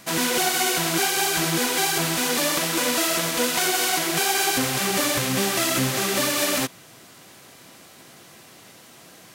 Advanced Hardstyle Melody
Here is an advanced melody for you! I will be using this for my own track so remember that. Look me up and hear my stuff!
Made in Logic X with Sylenth1